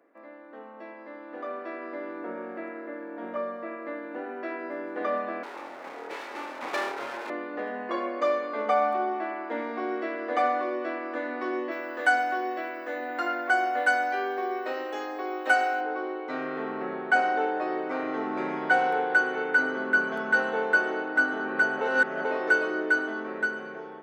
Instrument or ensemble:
solo piano